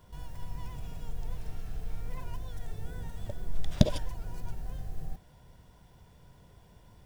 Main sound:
mosquito